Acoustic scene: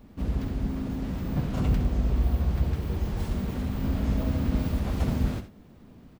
bus